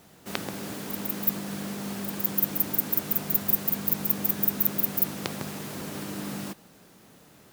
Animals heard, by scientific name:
Sepiana sepium